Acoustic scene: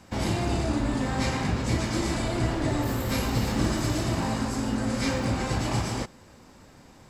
cafe